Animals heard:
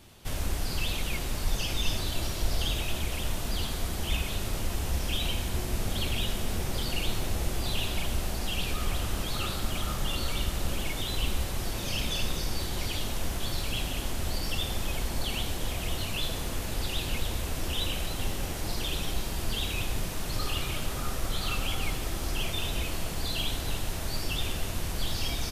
American Crow, Indigo Bunting, Red-eyed Vireo